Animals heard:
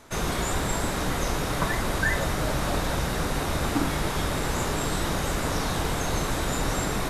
Steely-vented Hummingbird